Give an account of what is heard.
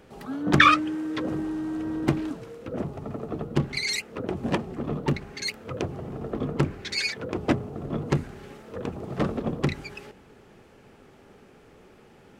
New car windshield wiping sounds. With some water cleaning spray. Squeaky.
Recorded with Edirol R-1 & Sennheiser ME66.